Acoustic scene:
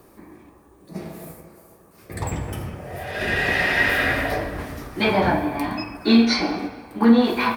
elevator